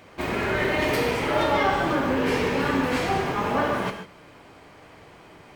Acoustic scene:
subway station